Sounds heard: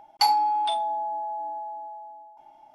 doorbell, door, domestic sounds and home sounds, alarm